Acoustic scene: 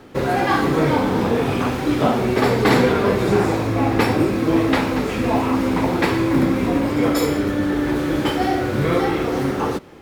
crowded indoor